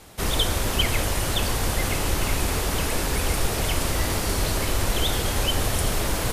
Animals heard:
Black-headed Grosbeak